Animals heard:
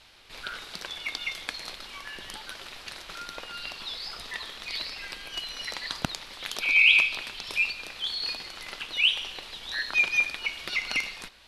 Iiwi, Omao